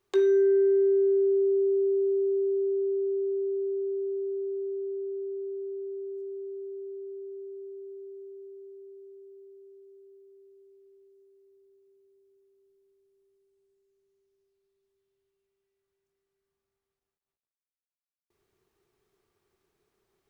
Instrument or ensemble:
vibraphone